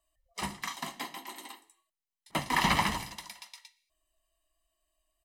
Glass Door Open/Close
This was made recording doors around my university. I used a ZoomH1 and edited in Audition.
metal, doors, push, handle-bar, glass-door